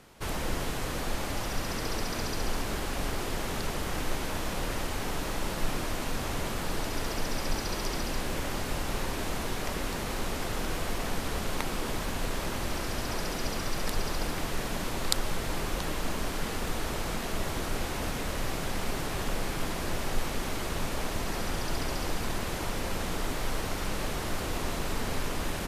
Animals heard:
Dark-eyed Junco